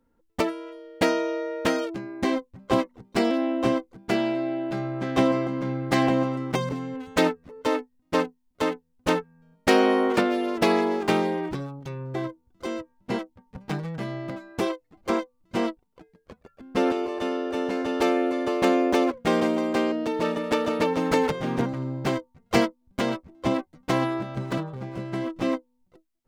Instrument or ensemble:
acoustic guitar